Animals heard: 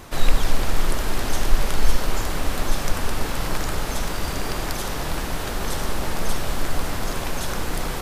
Black-throated Green Warbler, Red Squirrel